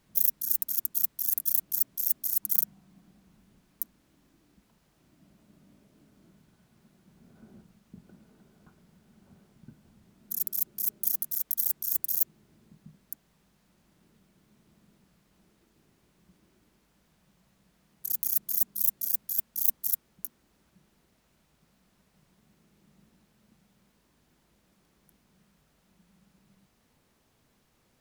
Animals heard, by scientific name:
Broughtonia domogledi